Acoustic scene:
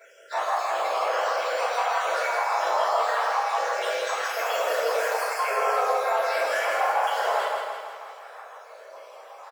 subway